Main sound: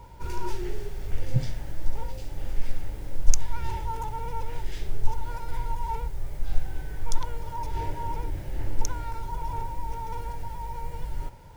mosquito